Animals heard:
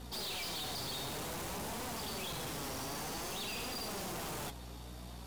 Black-throated Green Warbler, Ovenbird, Red-eyed Vireo